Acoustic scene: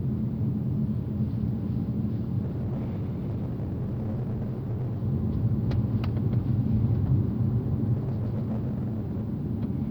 car